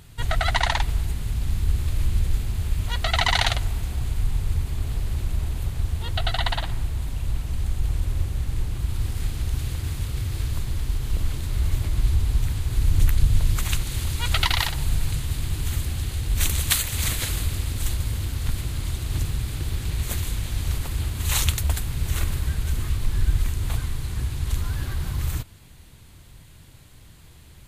this is the sound of a flock of sandhill cranes in a field in albuquerque, new mexico. other sounds include: dried corn stalks in the breeze and the sound of my footsteps as i walk through the field.
birds, field-recording